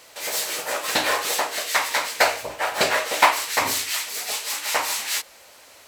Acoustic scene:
restroom